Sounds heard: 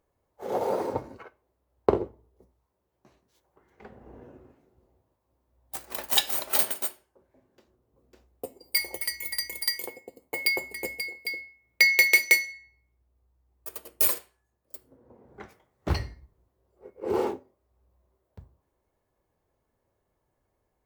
cutlery dishes, wardrobe drawer open close